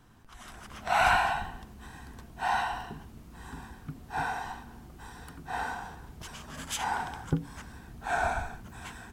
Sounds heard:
breathing, respiratory sounds